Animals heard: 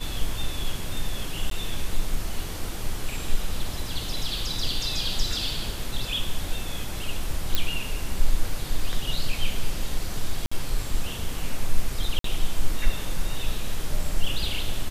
Blue Jay, Brown Creeper, Ovenbird, Red-eyed Vireo